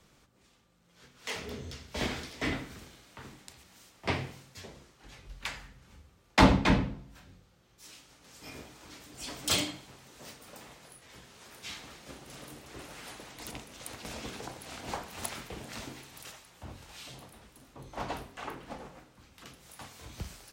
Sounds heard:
door open close, footsteps, wardrobe drawer open close